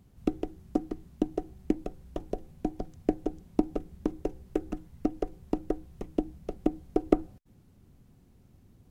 Pounding Tire
Pads of fingers hitting top of bike tire--like a horse running